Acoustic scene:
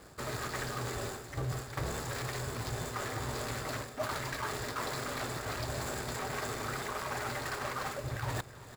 kitchen